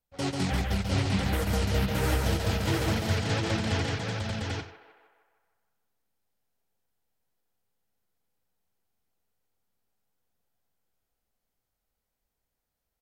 A dementophobic sounding melody made with the free PG8X vst synth.
broody, cold, electro, goa-trance, loop, PG8X, raw, robotic, sequence, synth, vst